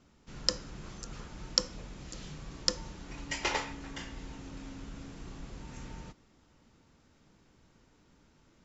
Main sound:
valve